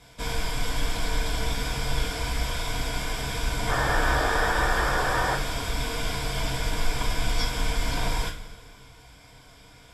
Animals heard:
Eurasian Skylark, Hawaii Amakihi